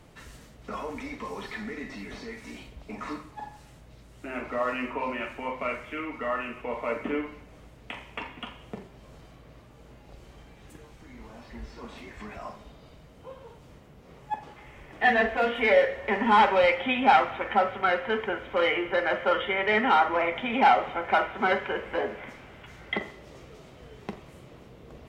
PA Advert and Announcement home depot
An advertisement being interrupted by announcements in Home Depot
female, field-recording, home-depot, male, public-address, voice